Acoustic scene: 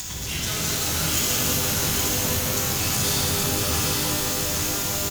car